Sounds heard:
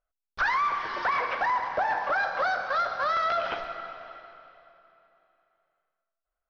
laughter, human voice